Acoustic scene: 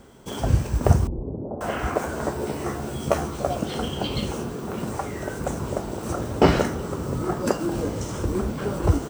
residential area